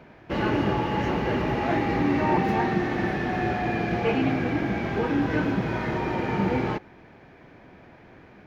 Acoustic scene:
subway